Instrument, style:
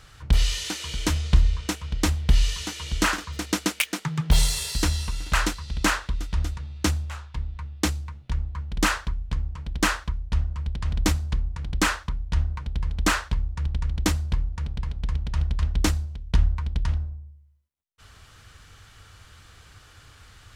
drum kit, rock